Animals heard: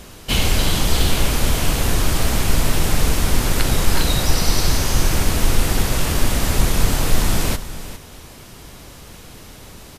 American Robin, Black-throated Blue Warbler, Ovenbird